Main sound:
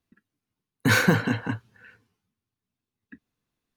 laughter